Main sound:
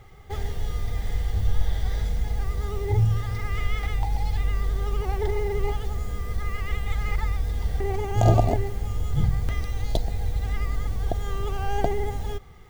mosquito